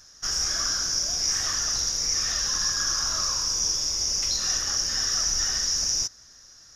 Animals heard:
Mealy Parrot